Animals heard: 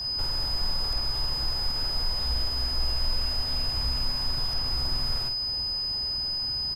Red-eyed Vireo, Tufted Titmouse